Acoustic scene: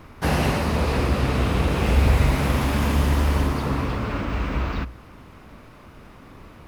street